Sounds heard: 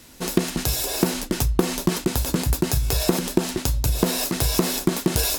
drum kit, percussion, musical instrument, music